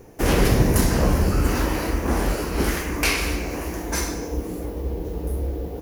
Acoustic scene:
elevator